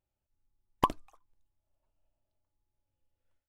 Wine Cork Plopp
opening a wine bottle with a nice cork-plop
plopp, food, bottle, open, wine, cork